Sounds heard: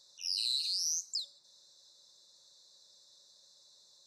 bird, wild animals, animal